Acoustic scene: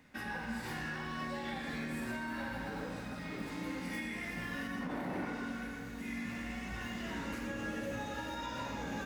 cafe